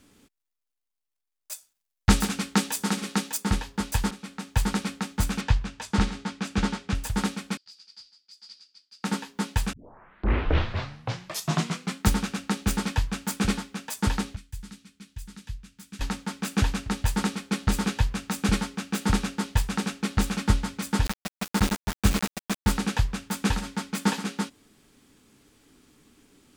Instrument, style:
drum kit, latin